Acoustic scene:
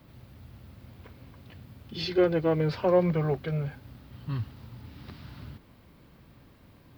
car